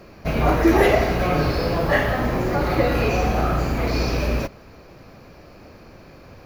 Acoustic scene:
subway station